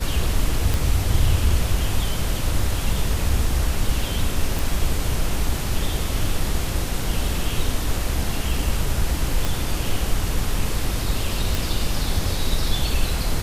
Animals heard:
Red-eyed Vireo, Winter Wren